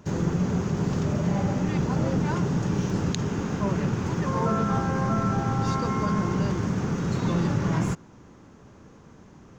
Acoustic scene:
subway